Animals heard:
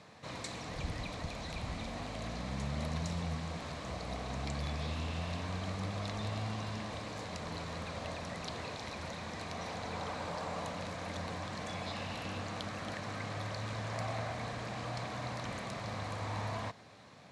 Northern Cardinal, Red-winged Blackbird